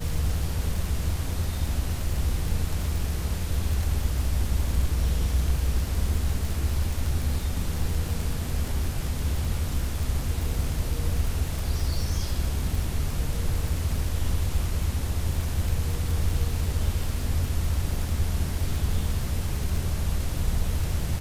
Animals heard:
Magnolia Warbler